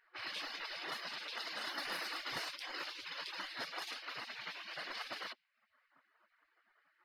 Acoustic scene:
elevator